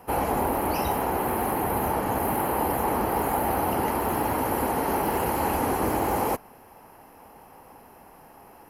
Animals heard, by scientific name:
Telmapsalta hackeri